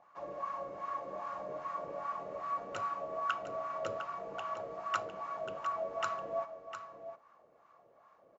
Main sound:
valve